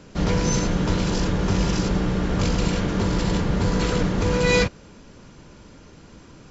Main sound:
slide rail